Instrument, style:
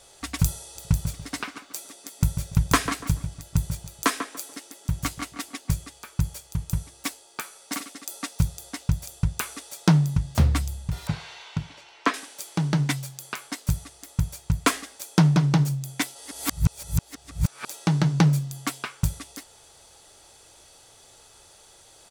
drum kit, rock